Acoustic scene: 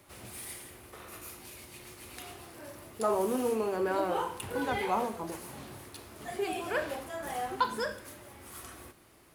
crowded indoor